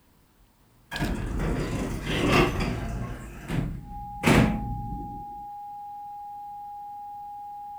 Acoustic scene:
elevator